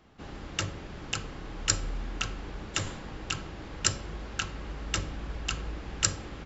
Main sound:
valve